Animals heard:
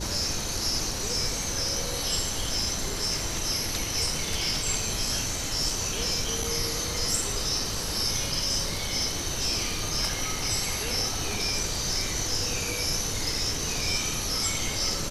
Amazonian Motmot, Black-billed Thrush, Undulated Tinamou, White-winged Becard, unidentified bird